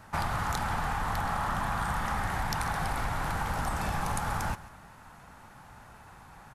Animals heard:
Blue Jay